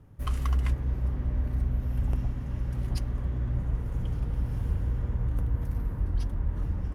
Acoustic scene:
car